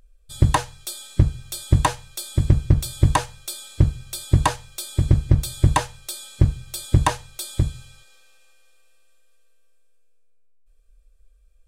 DJFBeat Hip Hop
Just a simple Hip Hop beat.
rap, smooth, hip-hop, drums